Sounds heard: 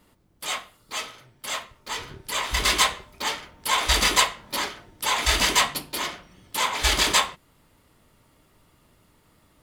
engine